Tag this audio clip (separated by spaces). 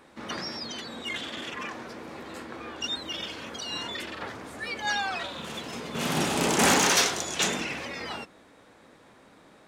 art birds chickens ferry field-recording knitting scotland seagulls